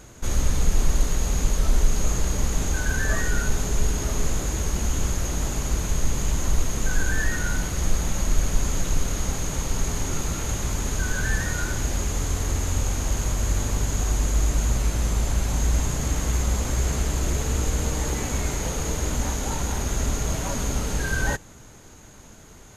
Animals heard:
Long-tailed Manakin